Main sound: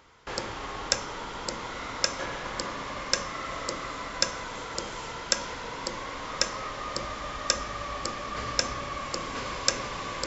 valve